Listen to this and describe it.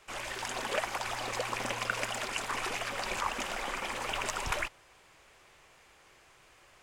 Stowe Brook 1
A brook in a forest in Stowe, Vermont, recorded in mid October with a Marantz PMD661 using an Audio-Technica BP4025 stereo microphone.
field-recording, brook, Vermont